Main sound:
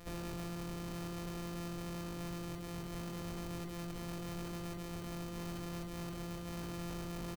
valve